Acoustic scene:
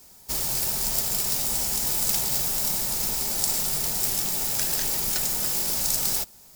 restaurant